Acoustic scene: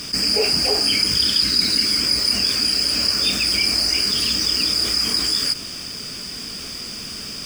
park